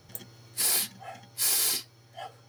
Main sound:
sniff